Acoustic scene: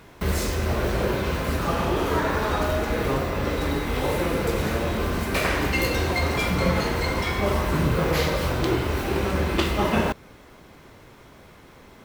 subway station